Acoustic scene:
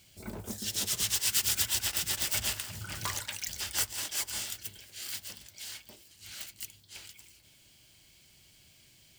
kitchen